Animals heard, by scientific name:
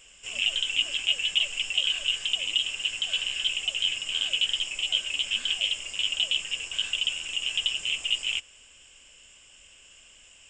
Leptodactylus latrans, Physalaemus cuvieri, Sphaenorhynchus surdus